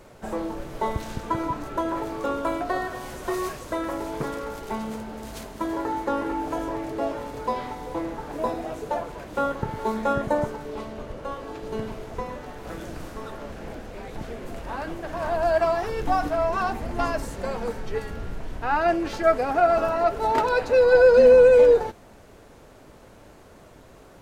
We take a walk through Limerick's Milk Market. People sell and buy. We hear a lovely lady busking from 1.00 to 3.00.
Recorded with Sony PCM-D50.